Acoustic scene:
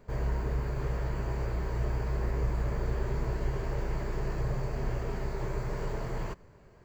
elevator